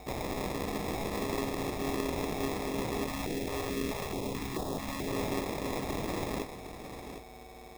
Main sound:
fan